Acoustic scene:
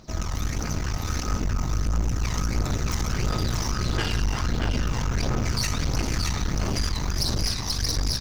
park